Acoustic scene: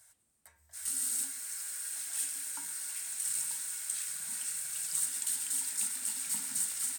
restroom